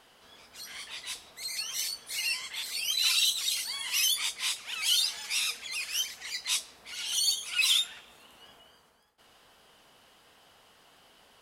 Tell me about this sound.
Parrots in tree
A flock of Australian parrots in a tree squawking.
birds, flock, parrots, squawking